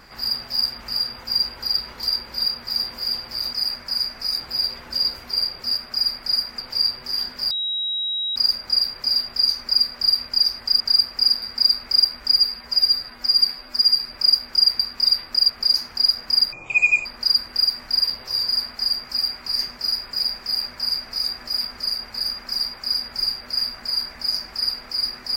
Cricket chirping
This recording was created using the iPhone 7 VoiceMemos app. The small dark brown cricket was loose in our home and making a lot of chirping noise at night. It sounds like a miniature car alarm. The 1 minute file is 546KB Enjoy.
chirp, insects, bugs, crickets, loud, summer, nature, insect, field-recording, evening, cricket, bug, night, chirping, noise